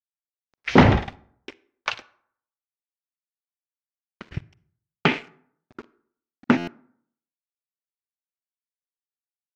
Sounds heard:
footsteps, window open close